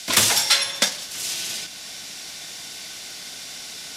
die single 3
die, industrial, machine, factory, field-recording, metal, processing